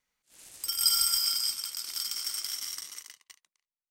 Bag of marbles poured into a small Pyrex bowl. Glassy, granular sound. Close miked with Rode NT-5s in X-Y configuration. Trimmed, DC removed, and normalized to -6 dB.